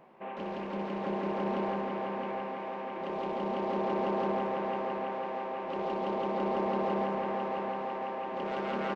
Post apocalyptic spice for your sampler made by synthesis and vivid imagination.
texture, dark, glitch, electronica, deep-pinto-persppectives, pad, noise, drone